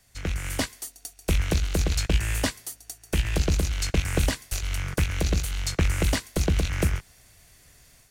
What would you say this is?
now beat synth 3
These sounds are from a new pack ive started of tracks i've worked on in 2015.
From dubstep to electro swing, full sounds or just synths and beats alone.
Have fun,
Minimal, Dance, beat, Dj-Xin, Bass, Xin, Sample, House, Electro-funk, Drums